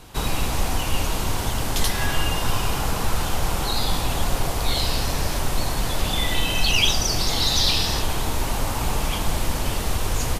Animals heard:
American Robin, Blue-headed Vireo, Chestnut-sided Warbler, Eastern Wood pewee, Red-eyed Vireo, Wood Thrush